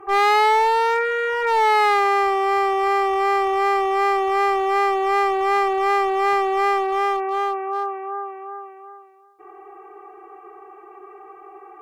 Cry-synth-dry
falling-synth, Synth